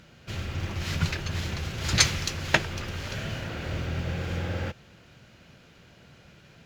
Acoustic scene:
car